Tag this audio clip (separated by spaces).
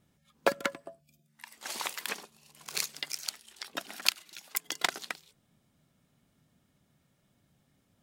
impact wood stone pile hit floor